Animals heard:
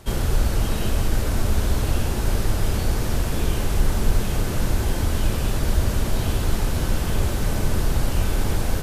Hermit Thrush, Red-eyed Vireo